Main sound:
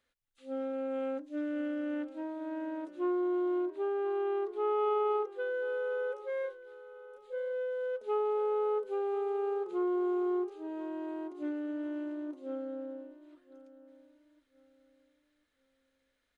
saxophone